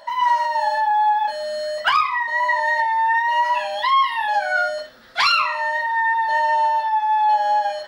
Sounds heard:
alarm, dog, domestic animals and pets, animal